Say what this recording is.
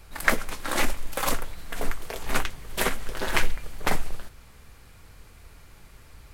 Son de pas dans des graviers. Son enregistré avec un ZOOM H4N Pro et une bonnette Rycote Mini Wind Screen.
Sound of footstep in gravel. Sound recorded with a ZOOM H4N Pro and a Rycote Mini Wind Screen.